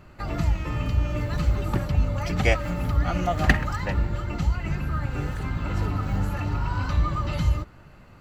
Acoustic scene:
car